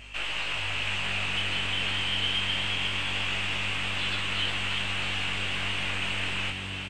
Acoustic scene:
kitchen